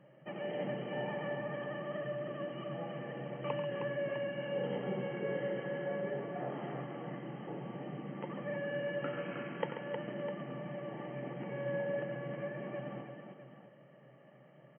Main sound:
mosquito